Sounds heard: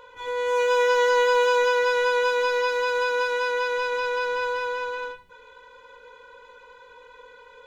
bowed string instrument, musical instrument, music